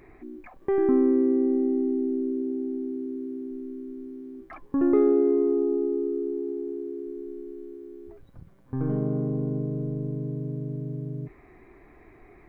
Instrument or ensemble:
electric guitar